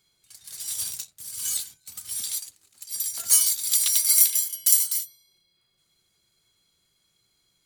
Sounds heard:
cutlery and silverware, domestic sounds and home sounds